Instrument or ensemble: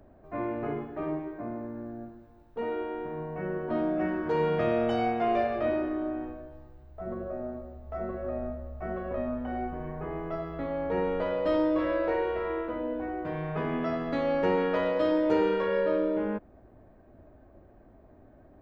solo piano